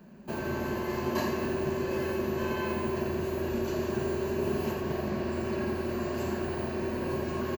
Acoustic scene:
cafe